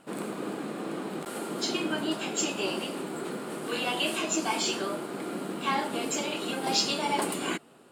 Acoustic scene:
subway